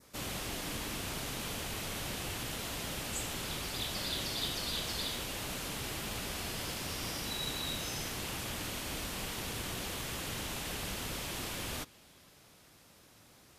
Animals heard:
Black-throated Green Warbler, Ovenbird, Unknown